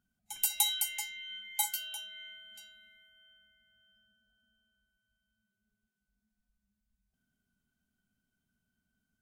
Recorded with my Edirol R-09, with an Austrian cowbell suspended from a length of elasticated cord.
mechanical-shop-door-bell, old-fashioned-door-bell, old-fashioned-shop-bell